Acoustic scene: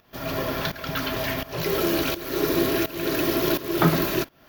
restroom